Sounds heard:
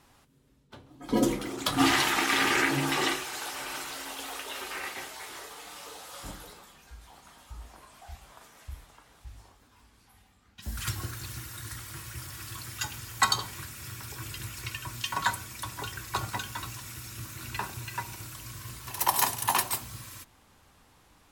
cutlery dishes, footsteps, running water, toilet flushing